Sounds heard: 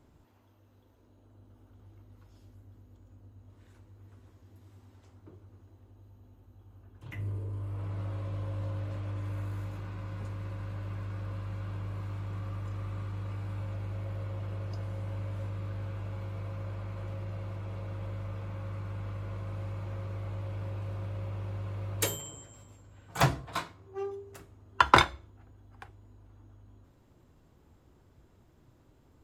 cutlery dishes, microwave